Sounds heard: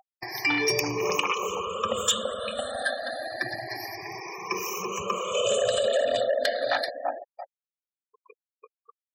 keyboard typing, phone ringing